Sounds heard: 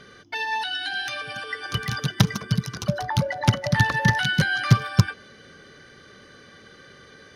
keyboard typing, phone ringing